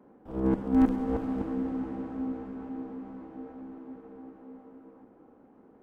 Distorted Low Siren
Industrial sounding heavily distorted sweep with a big reverb tail
sound-effect, fx, distortion